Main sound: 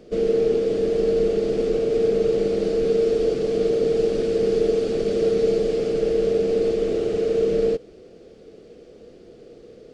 singing